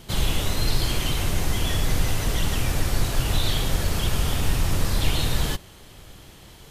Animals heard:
Blue-headed Vireo, Eastern Wood pewee, Red-eyed Vireo